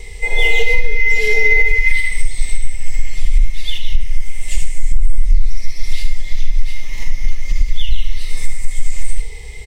Tropical Dawn HowlerMonkey background
Taken just after dawn in Costa Rica. Found a spot near some Howler Monkeys.
ambient, America, birds, Central, Costa, environment, field-recording, insects, jungle, monkeys, Rica